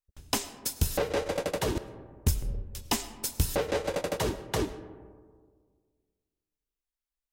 Drum Synth
Sample processing with drums and synths
Synth, Sampled, Loop, Drum